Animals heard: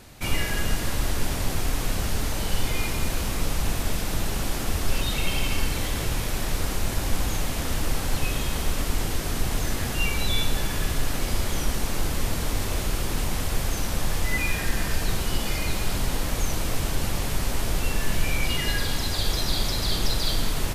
Common Yellowthroat, Ovenbird, Wood Thrush